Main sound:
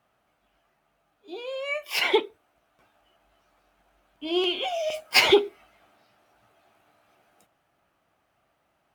sneeze